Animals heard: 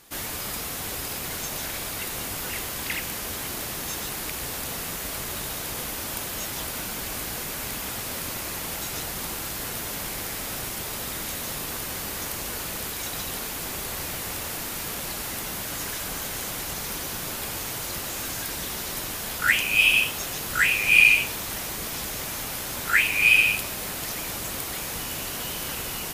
Slate-colored Boubou